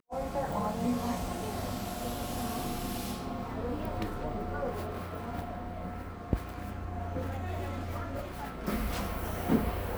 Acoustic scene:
subway